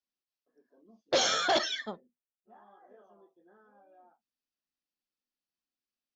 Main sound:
cough